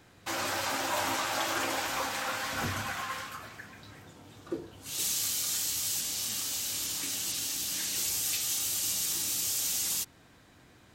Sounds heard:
running water, toilet flushing